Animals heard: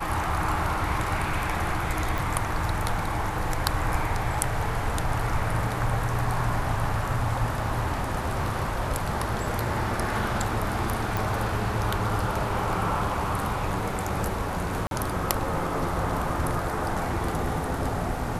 Black-capped Chickadee